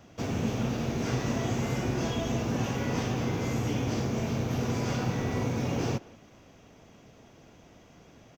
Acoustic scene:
crowded indoor